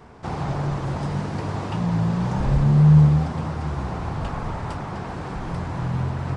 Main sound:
wind